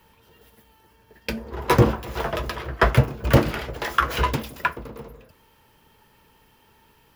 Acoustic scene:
kitchen